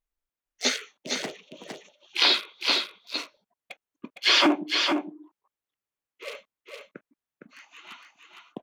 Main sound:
sniff